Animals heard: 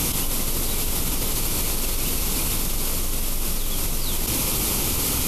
Yellow-fronted Canary